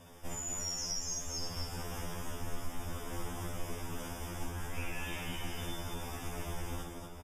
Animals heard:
Brown Creeper, Ovenbird, Red-breasted Nuthatch, Swainson's Thrush